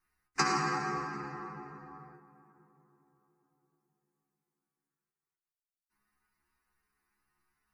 16582 tedthetrumpet kettleswitch1 (remix2)
I took ted the trumpets switch and added an echo to make it sound like a fluorescent light turning off in a warehouse.
lowered the pitch a bit on this one
switch, echo